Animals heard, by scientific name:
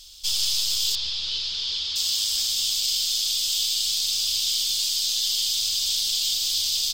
Psaltoda plaga